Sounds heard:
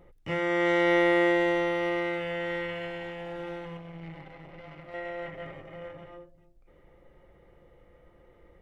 bowed string instrument, musical instrument, music